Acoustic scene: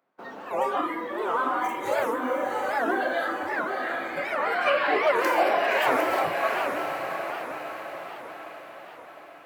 crowded indoor